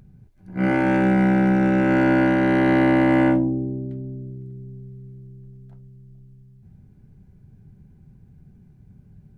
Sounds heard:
bowed string instrument, musical instrument, music